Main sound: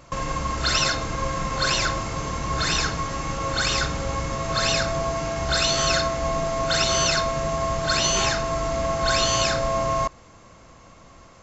slide rail